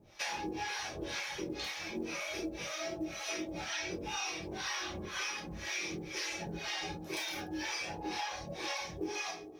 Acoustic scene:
restaurant